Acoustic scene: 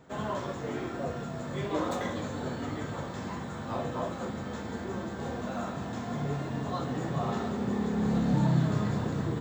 cafe